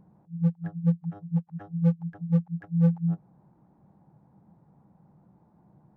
This sound composed of three track. The first one is a wave with a frequency of 440 Hz whose the pitch was decreased. The second track is a pluck which was repeat and the tempo was speed up. And the third track is a click track.